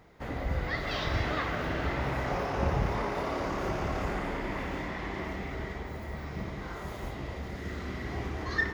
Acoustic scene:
residential area